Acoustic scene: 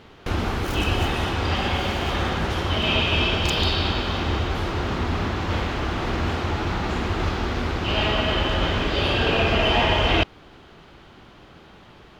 subway station